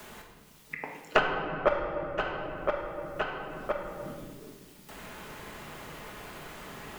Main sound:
cough